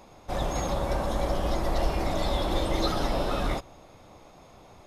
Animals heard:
American Crow, Red-winged Blackbird